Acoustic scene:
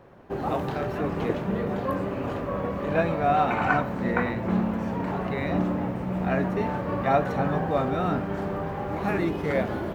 crowded indoor